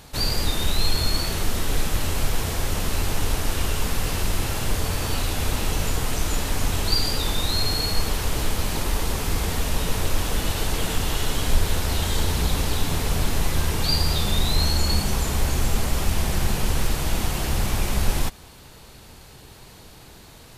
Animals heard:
Blackburnian Warbler, Eastern Wood pewee, Ovenbird